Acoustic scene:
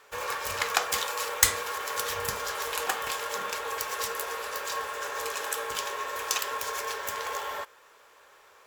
restroom